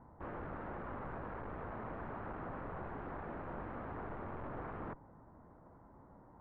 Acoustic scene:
residential area